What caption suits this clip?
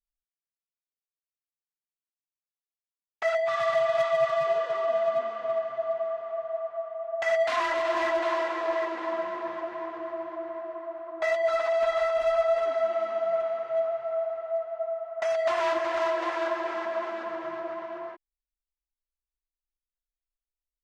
Interstate Synth Stabs
Eerie synth stabs distorted with ohmicide.
[BPM: 120]
[Key: G minor]
Reverb, synth, BPM, FX, G, Highway, 120-BPM, SFX, Minor, Techno, distorted, Ohmicide, Dark, 120, Ohm-Force, Rvb, Horror, Eerie, Loop, G-minor